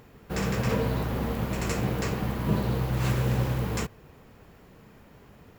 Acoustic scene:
elevator